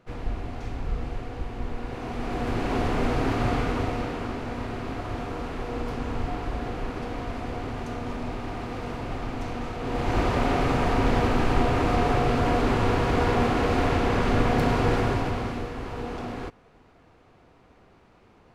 birmingham-aston-canal-extractor-fan
UK Birmingham canal between ICC and Aston, large factory with very powerful extractor fan exhaust from roof running in foreground. Air flow noise superimposed on fan motor drone with some phasing.
H2 Zoom front mic with wind shield, hand held, some wind noise, worse towards end, missed the foreground fan switch off.